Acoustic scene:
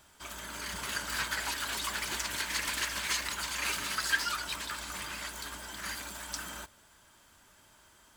kitchen